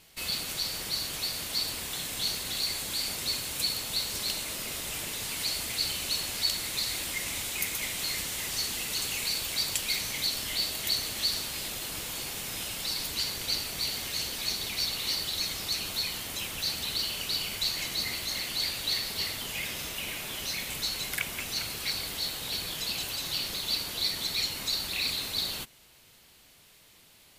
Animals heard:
Gray Apalis